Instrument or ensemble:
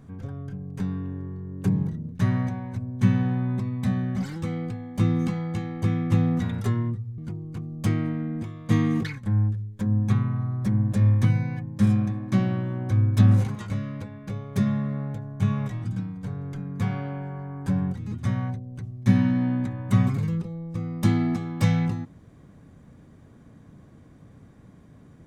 acoustic guitar